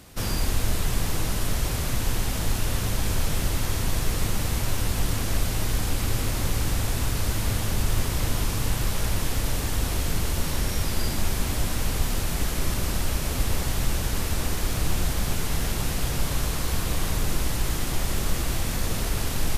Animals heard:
Black-throated Green Warbler